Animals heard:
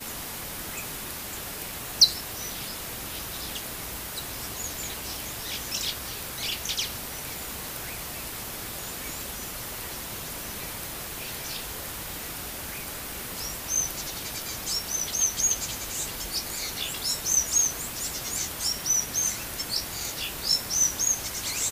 African Gray Flycatcher, White-browed Sparrow-Weaver